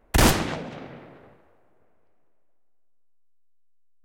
Shotgun Firing sound I made using multiple SFX sources.